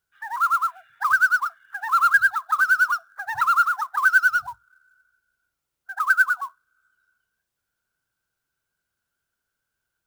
Common Loon. MacDonald Lake, Pierre Grey's Provincial Park, Alberta, Canada. Zoom F8n, Wildtronics Parabolic microphone. Mono. Recorded July 8, 2021